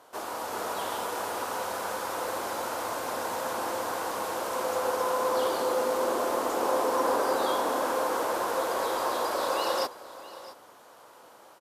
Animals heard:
Blue-headed Vireo, Ovenbird